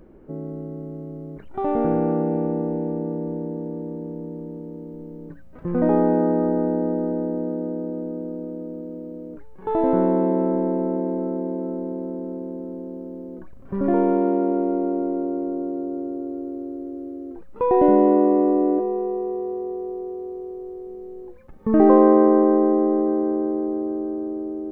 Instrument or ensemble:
electric guitar